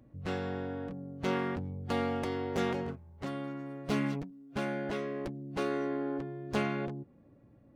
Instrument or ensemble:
acoustic guitar